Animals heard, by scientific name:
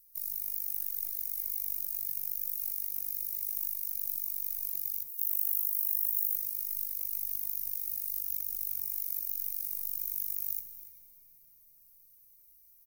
Roeseliana ambitiosa